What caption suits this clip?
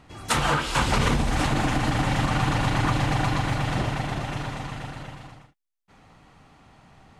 engine-start
A diesel engine starting
Engine-starting, diesel-engine, starting-an-engine